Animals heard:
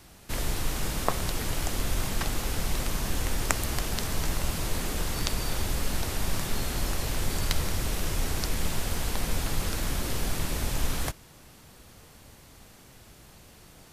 Winter Wren